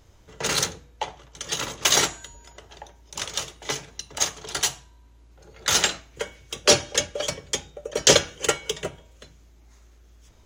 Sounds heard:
cutlery dishes